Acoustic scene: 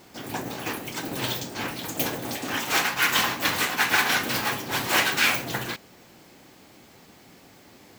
kitchen